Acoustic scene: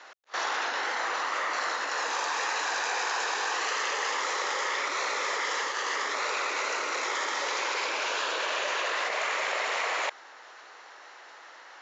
park